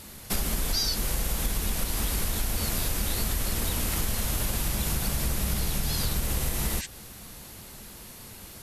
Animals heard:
Eurasian Skylark, Hawaii Amakihi